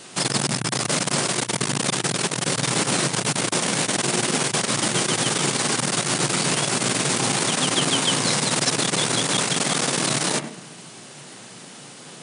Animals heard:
Eurasian Skylark, Hawaii Amakihi